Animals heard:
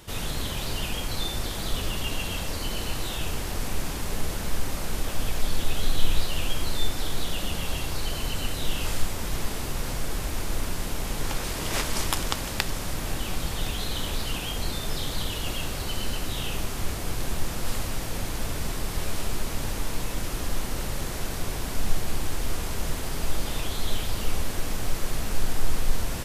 Purple Finch